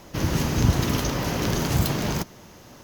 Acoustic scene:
street